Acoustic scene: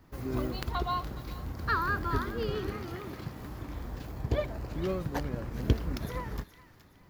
park